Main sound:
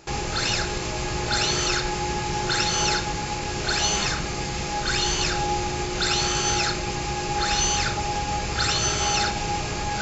slide rail